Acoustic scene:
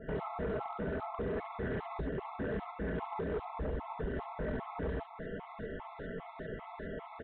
subway